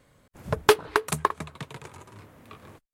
Bottle Falls
Plastic bottle drop on street outside.